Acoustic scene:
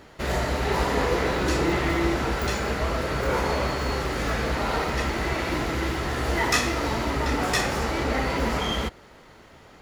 crowded indoor